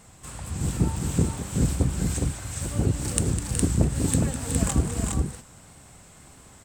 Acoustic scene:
residential area